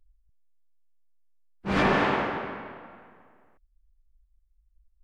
bad things coming
A roomy hit, metal clanging in a dungeon.
anticipation, Evil, hit, premonition, underground